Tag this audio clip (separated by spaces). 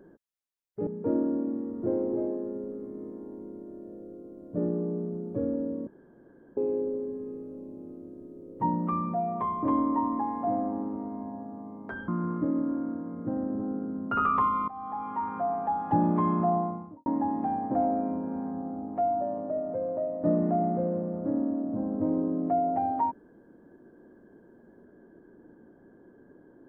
Ambiance Piano Soundtrack